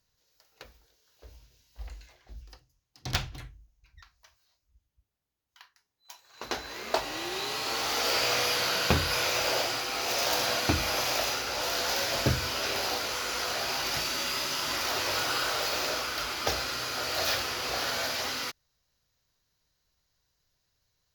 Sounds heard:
door open close, footsteps, vacuum cleaner